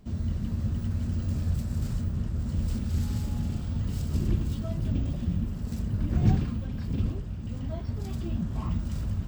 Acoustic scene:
bus